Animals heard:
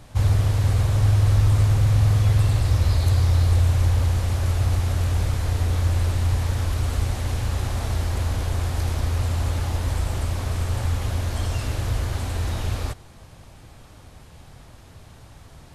Common Yellowthroat